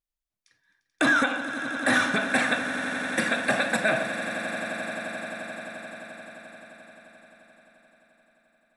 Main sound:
cough